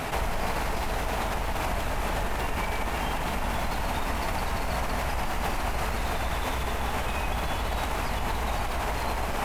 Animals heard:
Black-throated Blue Warbler, Hermit Thrush, Winter Wren